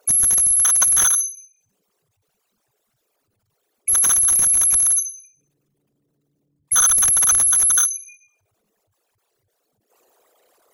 The doorbell in my apartment is so loud and obnoxious I decided to share my pain with the rest of the world, lol. In all seriousness, hopefully someone finds it useful for their production.
The first sample is the purest, with the last two I *attempted* some dampening, but the difference is really inaudible.
Recorded with Zoom H6 (XY capsule), minimal processing done (loudness normalization, slight panning rebalance, hi-pass @ 40hz).